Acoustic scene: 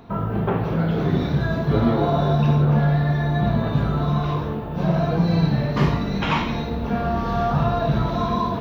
cafe